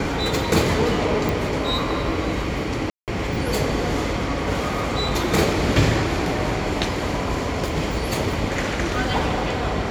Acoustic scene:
subway station